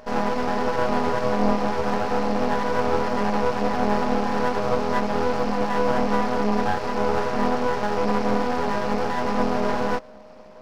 This sample is part of my zynaddsubfx choir pack. All samples in the pack were made using a preset from the zynaddsubfx vst instrument, i didn't have a working midi keyboard at the time so i named the samples based on which keys I pressed on my laptop to make the sound and what octave the synth was set at.